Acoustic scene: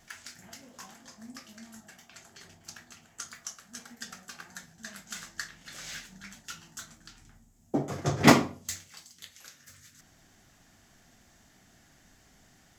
restroom